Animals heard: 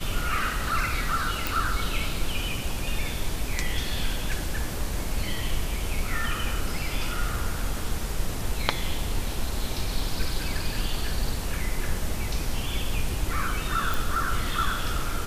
American Crow, American Robin, Blue Jay, Ovenbird, Pine Warbler, Red-eyed Vireo, Veery